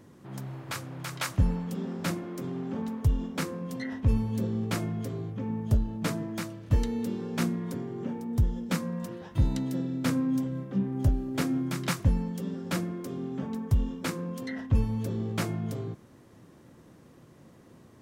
Happy Commercial Music
beat, feelgood, cheerful, rhythmic, music, acoustic-guitar, bright, happy, groovy, garbage, loop, guitar, playful, loops, drum-loop, beats